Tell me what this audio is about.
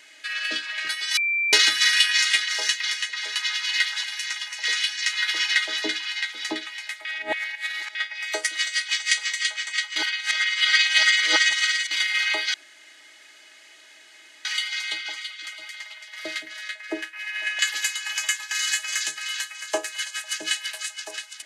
guitar and vocoder
guitar passed through a vocoder with delay
guitar, chords, vocoder